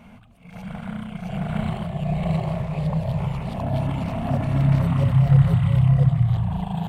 03 - grain delay
2nd step of sound design in Ableton. Added delay and other parameters from Ableton's Grain delay.
freaky, low, sound-design, sounddesign, strange, weird